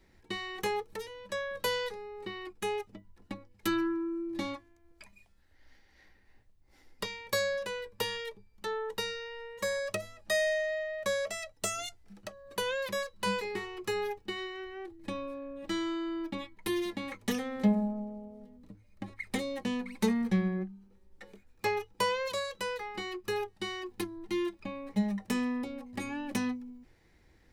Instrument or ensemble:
acoustic guitar